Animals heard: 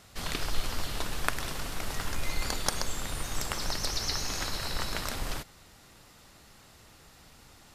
Black-throated Blue Warbler, Blackburnian Warbler, Eastern Wood pewee, Ovenbird, Pine Warbler